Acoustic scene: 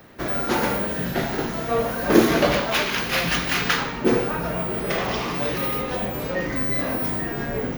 cafe